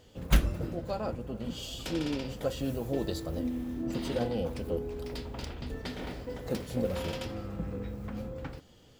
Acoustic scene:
restaurant